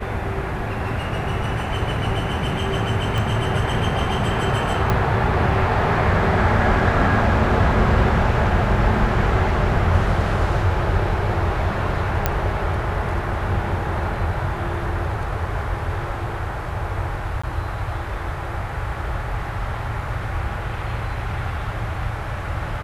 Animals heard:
Black-capped Chickadee, Northern Flicker